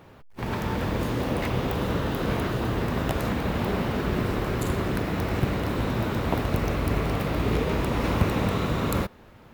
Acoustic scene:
residential area